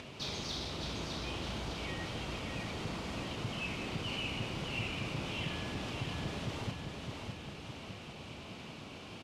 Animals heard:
American Robin, Ovenbird, Ruffed Grouse, Wood Thrush